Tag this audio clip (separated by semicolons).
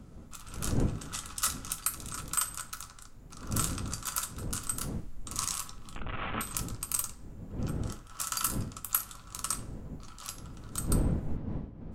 stone; OWI; movement; assortment; scatter; bowl; glass; pebbles; decoration; rolling; rocks